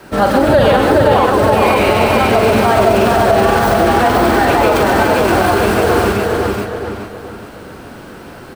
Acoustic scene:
residential area